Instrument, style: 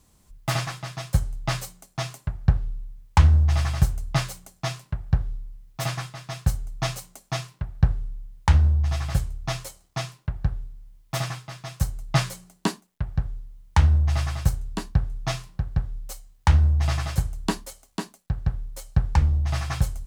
drum kit, rock